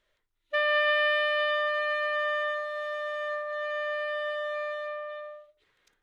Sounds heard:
wind instrument and woodwind instrument, musical instrument, music